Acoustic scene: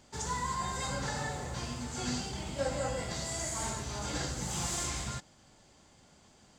restaurant